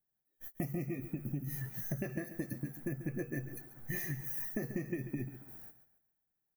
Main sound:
laughter